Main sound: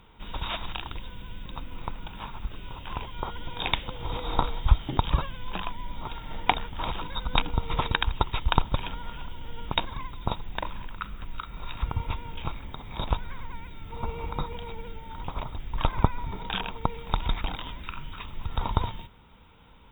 mosquito